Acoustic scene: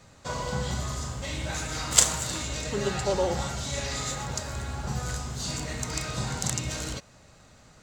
restaurant